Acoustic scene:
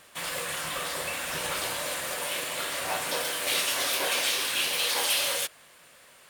restroom